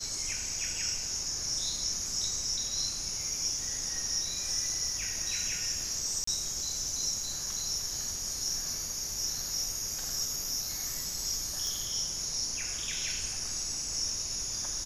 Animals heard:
Black-faced Antthrush, Buff-breasted Wren, Hauxwell's Thrush, unidentified bird